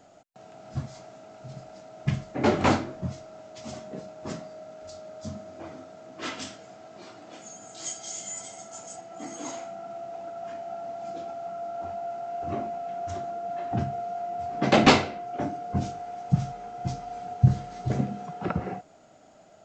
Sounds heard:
door open close, footsteps, keychain